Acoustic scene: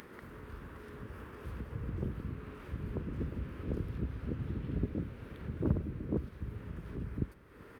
residential area